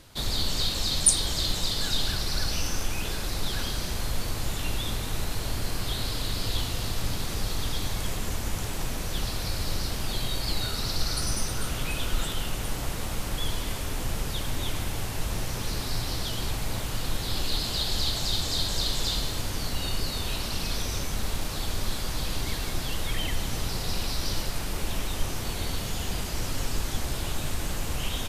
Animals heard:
American Crow, Black-throated Blue Warbler, Black-throated Green Warbler, Chestnut-sided Warbler, Eastern Chipmunk, Mourning Warbler, Ovenbird, Red-eyed Vireo, Scarlet Tanager